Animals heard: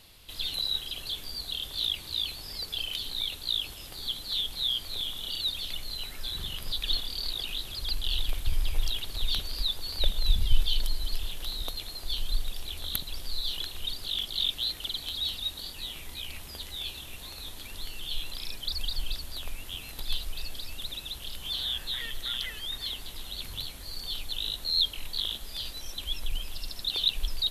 Erckel's Francolin, Eurasian Skylark